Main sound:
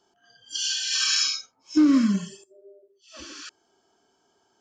sigh